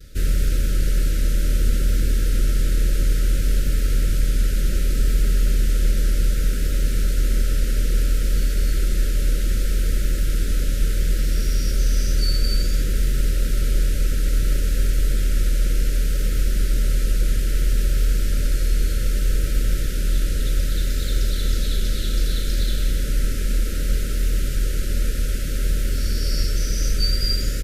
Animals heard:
Black-throated Green Warbler, Ovenbird